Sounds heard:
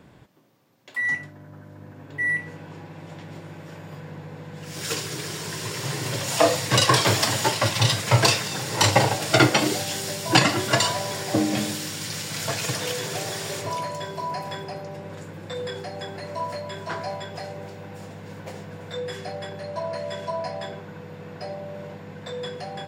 cutlery dishes, microwave, phone ringing, running water